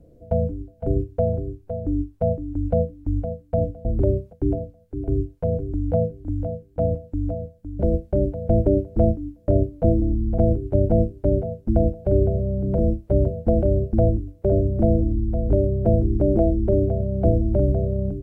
16 Bar Interlock with Delay + Reverb at 88 Bpm
(use PO-12 018)
215, 88bpm, cheap, delay, distortion, drum, drum-loop, drums, engineering, interlock, loop, machine, meniki, Monday, mxr, operator, organ, percussion-loop, po-12, pocket, PSR, reverb, rhythm, teenage, Yamaha